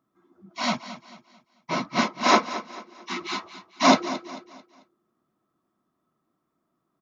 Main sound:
sniff